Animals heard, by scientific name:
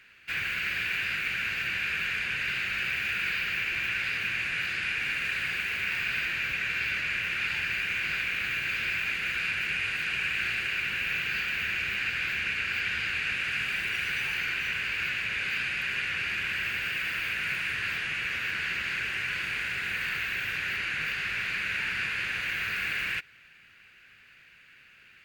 Psaltoda moerens